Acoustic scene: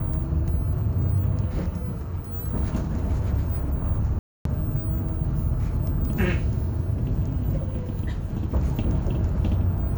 bus